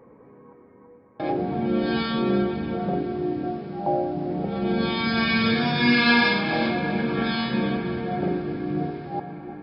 Dreamy Granular Horns
*Un-used asset from project*
There are 4 of the same "sample" at different pitches are "random" granular position and spacing so each one is a little different besides pitch.
Random, sound, effect, pattern, Repeating, glitchy, synth, sample, three-pitch, Oscillation, granular, lofi